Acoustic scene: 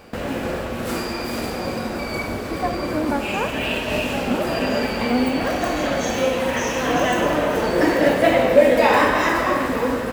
subway station